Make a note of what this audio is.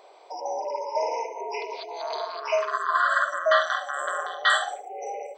DISTOPIA LOOPZ 003 80 BPM
DISTOPIA LOOPZ PACK 01 is a loop pack. the tempo can be found in the name of the sample (80, 100 or 120) . Each sample was created using the microtonic VST drum synth with added effects: an amp simulator (included with Cubase 5) and Spectral Delay (from Native Instruments). Each loop has a long spectral delay tail and has quite some distortion. The length is an exact amount of measures, so the loops can be split in a simple way, e.g. by dividing them in 2 or 4 equal parts.